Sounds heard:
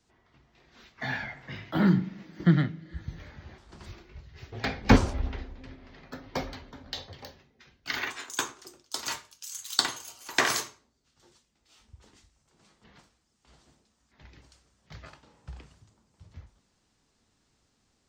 door open close, footsteps, keychain